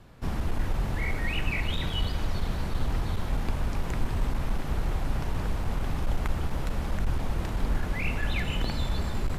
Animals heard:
Golden-crowned Kinglet, Ovenbird, Swainson's Thrush